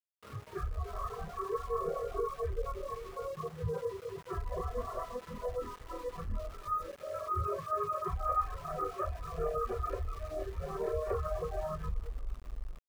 Cinematic Music-07
Cinematic, Film